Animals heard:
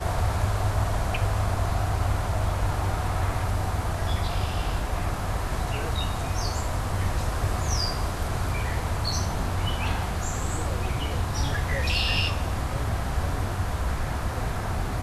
Gray Catbird, Red-winged Blackbird